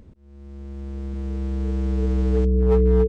Loudening oppressive sound
Sound of something big falling down.
Can be used to create anguish and an oppressive atmosphere.
Recorded using Audacity
loud, oppressive, overwhelming